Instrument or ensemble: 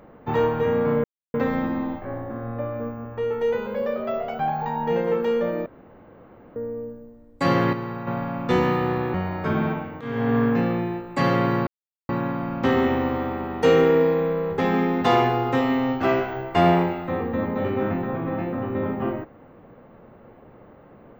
solo piano